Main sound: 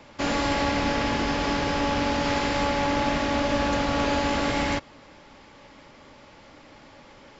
fan